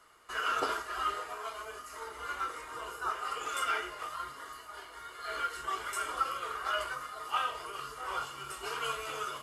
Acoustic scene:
crowded indoor